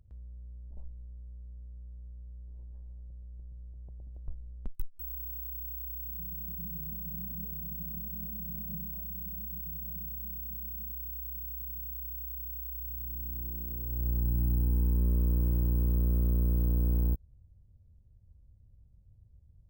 tv contact
Turning on a TV while a contact mic was taped to the screen. There is a lot of hum I think because there was power already in the TV, which was on standby. Once the TV was turned on, I turned down the volume all the way, which strangely resulted in the very loud noise at the end.